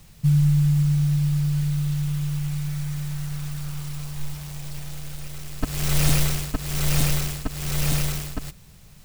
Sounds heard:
piano, keyboard (musical), musical instrument, music